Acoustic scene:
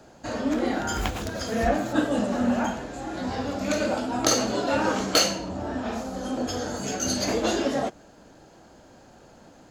restaurant